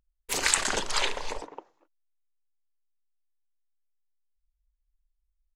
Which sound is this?
Gut Rip (Unbladed)
The unbladed version of the Gut Rip, made without the "schwing" sample. A juicy and slightly comical gore effect.
By the way, changing the rate of this sample gives some alternatives - these alternatives make the sound more akin to a impact sound if sped up or "gore explosion" if slowed down.
The articles used were out of date eggs.
blood, cartoony, comical, flesh, gore, gut, guts, rip, squidgy, tear